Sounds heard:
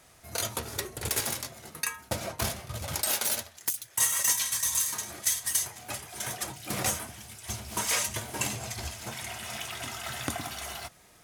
cutlery dishes, running water